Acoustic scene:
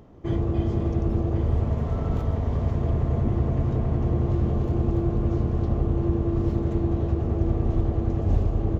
car